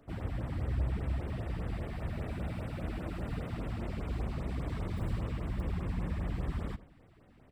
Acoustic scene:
residential area